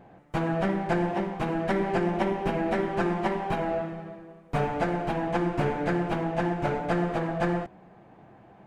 pan films=tiptoe
Some clips created for transition in a play. Originally for Peter Pan but maybe used for other plays.